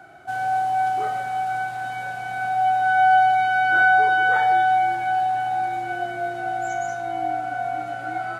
Civil Defense Tornado Sirens and Dogs Howl
Birds are chirping and a light breeze blows. Church bells can be faintly heard in the background. Then, starting with a low moan and rising to a high-wail, the civil defense (or tornado warning or air-raid or tsunami warning) sirens sound as the horn rotates and creates a doppler effect. The dogs in the neighborhood begin to howl and bark along. Sirens continue for several minutes until everything returns to normal.
air-raid, bark, civil-defense, defense, disaster, dog, emergency, howl, raid, signal, tornado, tsunami